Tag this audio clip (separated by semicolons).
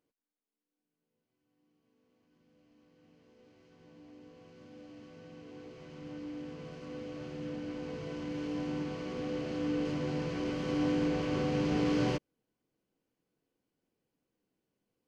ambient; distortion; dreamy; drone; guitar; pad; shoegaze; texture